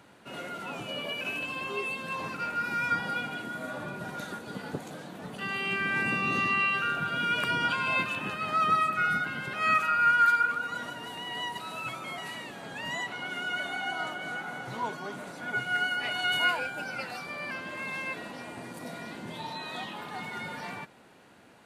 Man in small Chinatown park playing a bowed instrument.